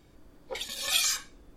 knife pick up 01
picking up a knife from off a table
blade, knife, slide